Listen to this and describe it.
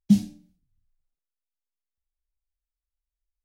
fat snare of god 012
This is a realistic snare I've made mixing various sounds. This time it sounds fatter